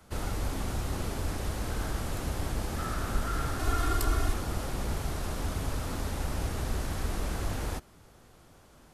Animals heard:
American Crow